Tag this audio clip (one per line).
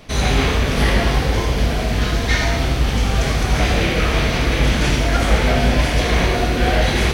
Cruiseship
dishes
indoor
voices
field-recording
people
atmosphere
chatting
ambiance
footsteps
hall
cafeteria
ambience
laughing
soundscape
glasses